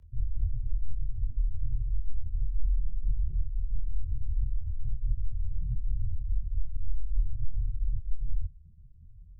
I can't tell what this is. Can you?
Recording of an air vent processed in Pro Tools.